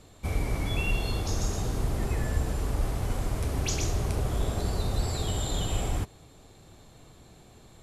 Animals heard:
Cedar Waxwing, Veery, Wood Thrush